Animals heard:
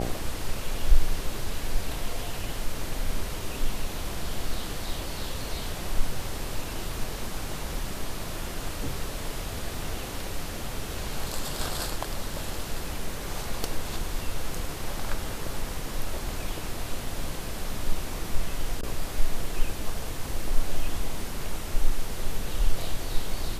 Ovenbird